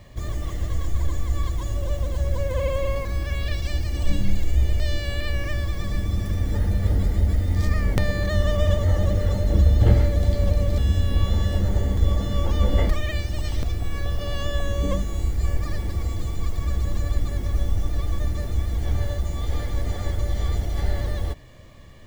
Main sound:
mosquito